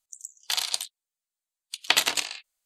throwing dices on a table